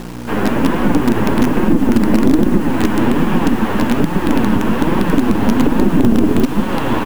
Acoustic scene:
residential area